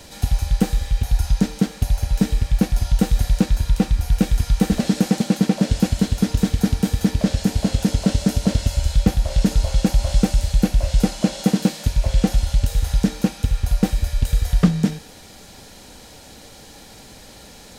Crazy Metal Drummer
A short drummer session.